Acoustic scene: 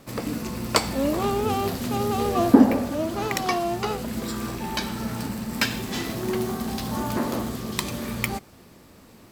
restaurant